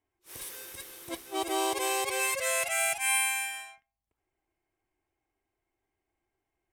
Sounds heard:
harmonica, musical instrument, music